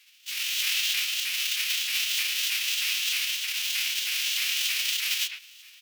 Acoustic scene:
residential area